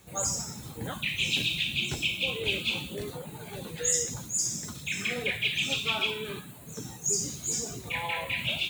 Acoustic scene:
park